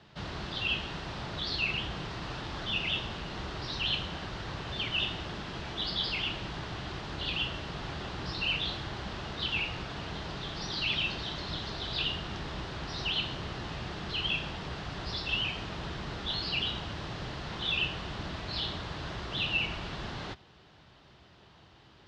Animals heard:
Ovenbird, Red-eyed Vireo